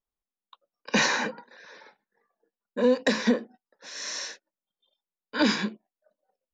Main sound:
sneeze